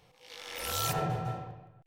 Magic Blade
My One Shot Samples were created using Various input sources and sampled with my Yamaha PSR463 Synthesizer. I try to keep all my one-shot samples 2 seconds or less as the sequencer and drum software performs best with samples this size.
Check out my latest music on the new Traxis Rumble Channel